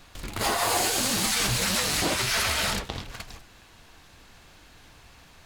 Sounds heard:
packing tape and duct tape, domestic sounds and home sounds